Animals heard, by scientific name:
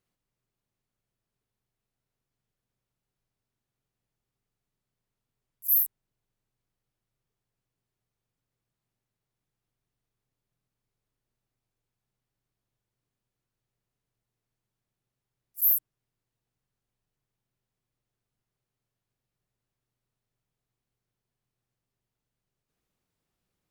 Eupholidoptera latens